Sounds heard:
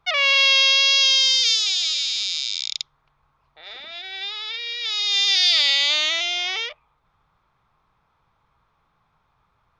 squeak, door, domestic sounds and home sounds